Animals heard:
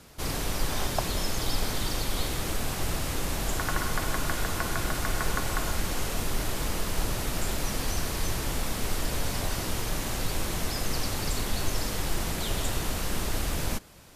Canada Warbler, Unknown Woodpecker